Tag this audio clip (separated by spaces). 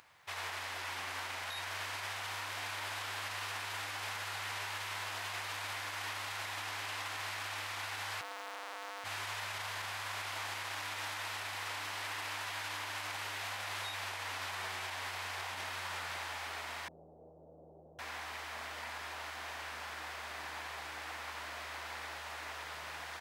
button turn speed electric off beep turning change fan switch speeds